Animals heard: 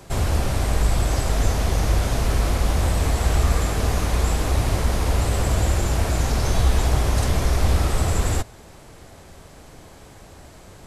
Black-capped Chickadee